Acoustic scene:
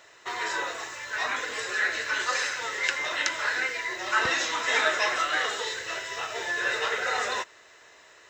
crowded indoor